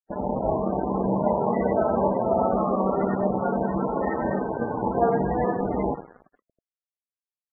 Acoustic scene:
crowded indoor